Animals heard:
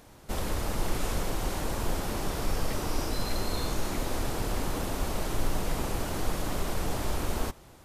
Black-throated Green Warbler